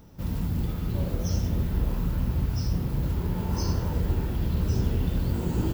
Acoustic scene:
residential area